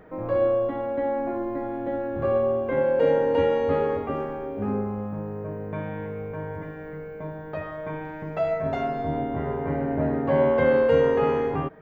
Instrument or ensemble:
solo piano